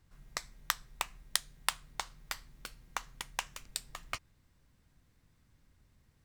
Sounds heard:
clapping, hands